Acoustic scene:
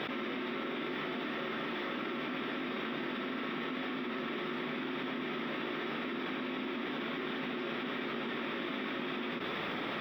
subway